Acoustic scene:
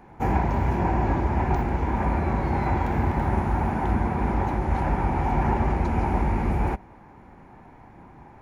subway